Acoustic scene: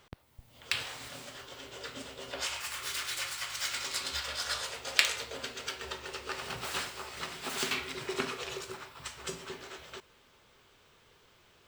restroom